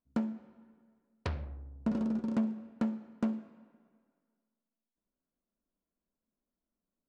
Beat20 (105bpm)
A sampled beat, loopble in 105 bmp.
From the lovely Beataholic pack for your downloading pleasure.
beataholic, drum, drum-loop, drums, improvised, loop, pack, percs, percussion, percussion-loop, percussive